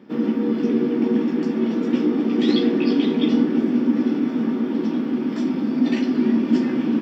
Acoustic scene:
park